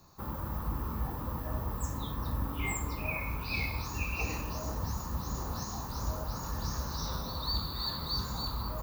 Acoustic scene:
park